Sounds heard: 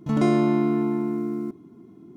acoustic guitar, strum, guitar, plucked string instrument, musical instrument, music